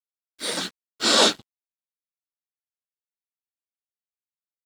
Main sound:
sniff